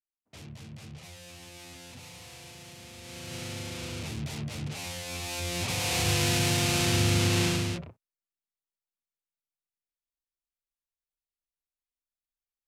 Metal Guitar Loops All but number 4 need to be trimmed in this pack. they are all 130 BPM 440 A with the low E dropped to D